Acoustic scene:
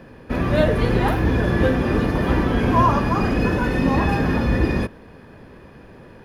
subway station